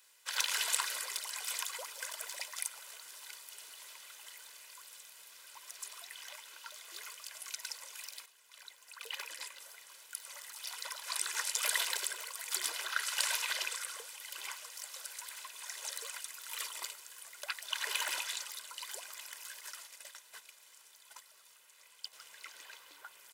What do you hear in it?
Recorded with a small zoom close to Eskifjörður in austfirðir near the ocean at night. in the distance is an aluminium factory.
nature, night